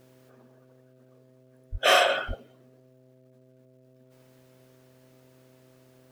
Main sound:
sigh